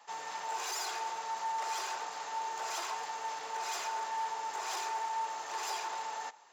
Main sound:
slide rail